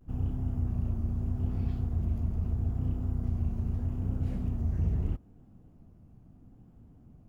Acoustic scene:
bus